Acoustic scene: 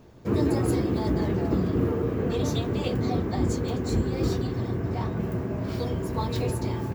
subway